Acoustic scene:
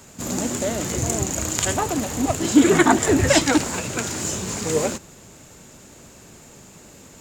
park